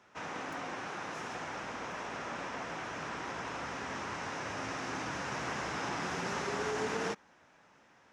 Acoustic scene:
subway station